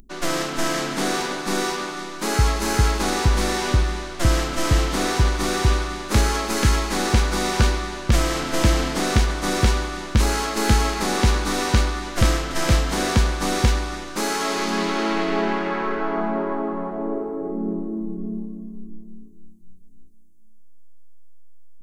music game, title
Music created in Garage Band for games. Title music. (really bad tune, laugh if you want)